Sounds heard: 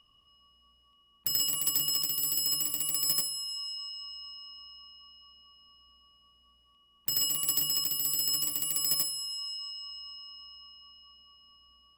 telephone, alarm